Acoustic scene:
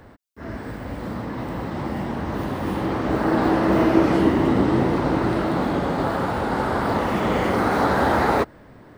residential area